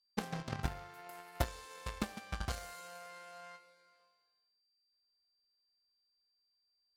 Happy Jingle, that indicates, something good happens, e.g. you won something or you found a useful item.